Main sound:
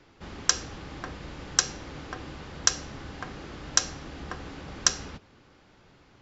valve